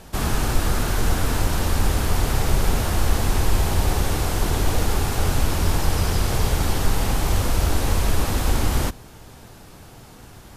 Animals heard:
Yellow-rumped Warbler